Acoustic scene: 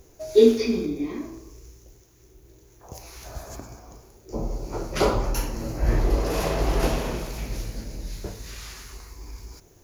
elevator